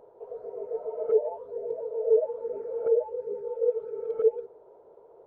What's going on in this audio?
processed-howling
A howling noise. Several sound processors were inserted in signal loop.